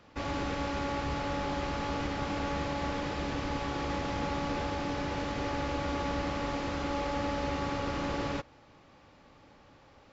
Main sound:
fan